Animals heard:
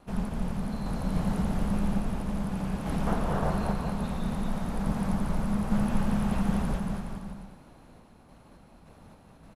Black-capped Chickadee